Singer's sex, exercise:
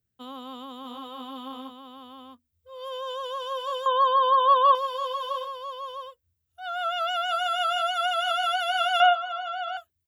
female, long tones